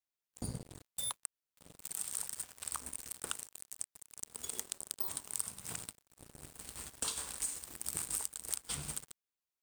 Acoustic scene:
elevator